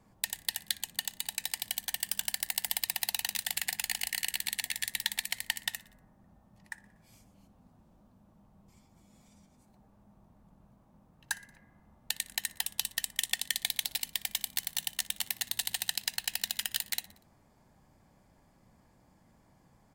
Close rewind of metronome and a music box
Willner metronome and a noname music box winding with different speeds.
Stopping the music box mid play.
Gear: Rode NT-2A - Roland Quad-capture. The sound is raw and has not been modified.
Saba Kapanadze.
Antique, Mechanical, box, hand-operated, mechanical-instrument, mechanism, music-box, musical-box, musicbox, toy, wind-up